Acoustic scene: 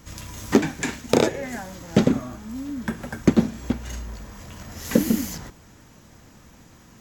restaurant